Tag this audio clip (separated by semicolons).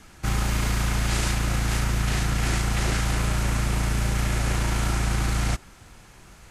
field-recording; gun; wind; birds; plane